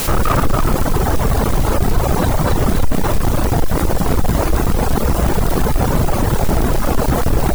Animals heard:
American Crow, Ovenbird